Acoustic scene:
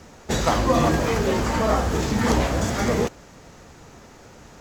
restaurant